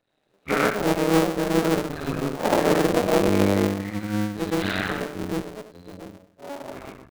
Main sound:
sigh